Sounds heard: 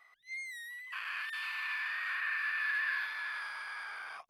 screech, screaming, human voice